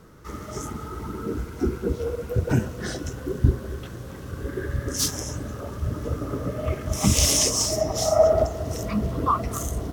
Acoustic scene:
subway